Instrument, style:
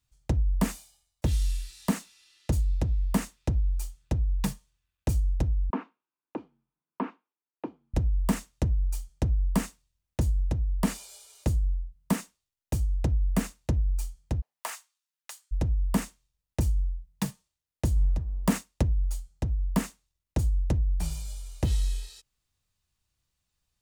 drum kit, rock